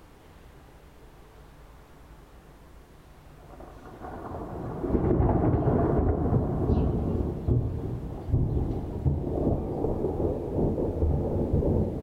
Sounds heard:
thunder, rain, water, thunderstorm